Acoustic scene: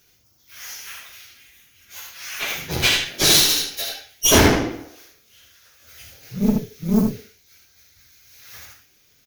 restroom